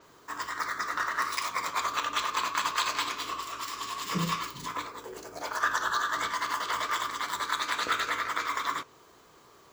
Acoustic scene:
restroom